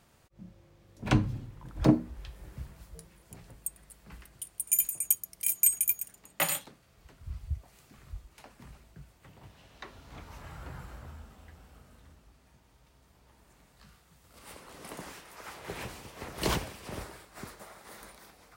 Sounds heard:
door open close, footsteps, keychain, wardrobe drawer open close